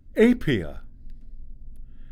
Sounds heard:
male speech and man speaking, speech, human voice